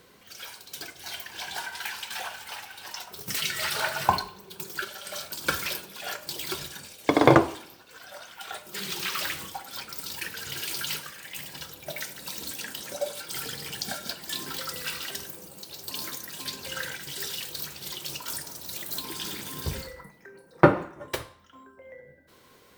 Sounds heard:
cutlery dishes, phone ringing, running water